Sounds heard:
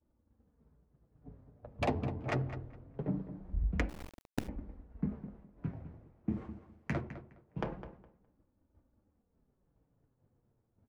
door open close, footsteps